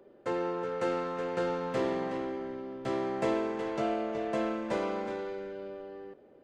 Lead piano used in Anthem 2007 by my band WaveSounds.
162-bpm, clean, full